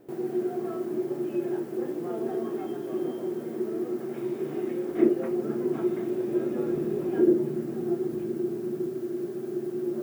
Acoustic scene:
subway